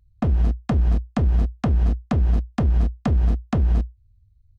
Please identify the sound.
Propellerheads Reason
rv7000
3 or 4 channels, one default kick, others with reverb or other fx.
bassdrum, fx, gate, hard, heavy, kick, loop, processed, reverb, rv7000, techno